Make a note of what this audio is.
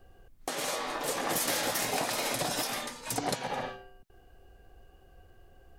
Metal Crash
Various metals clashing. Recorded with AKG-C414 microphone.
impact, crash, hit, bang, metal